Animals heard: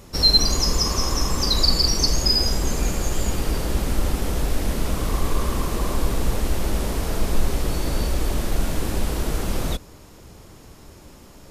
Black-throated Green Warbler, Hairy Woodpecker, Hermit Thrush, Winter Wren, Yellow-rumped Warbler